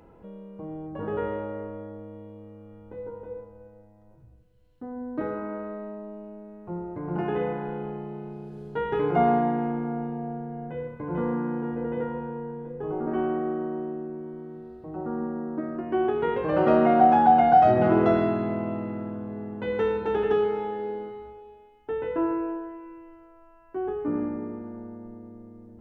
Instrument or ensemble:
solo piano